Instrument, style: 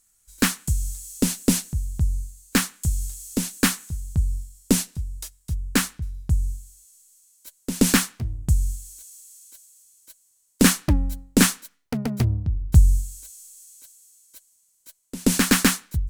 drum kit, rock